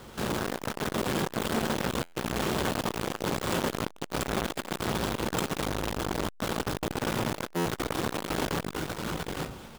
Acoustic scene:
street